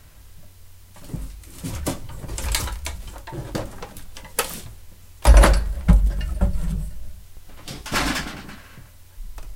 mrecord19 compressor edit
Air compressor running and shutting down.
air, compressor